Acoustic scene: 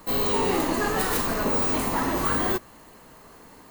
cafe